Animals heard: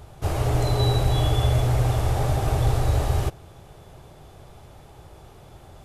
Black-capped Chickadee